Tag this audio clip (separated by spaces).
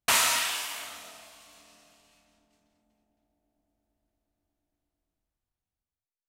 broken chain china crash cymbal drum one-shot sample trash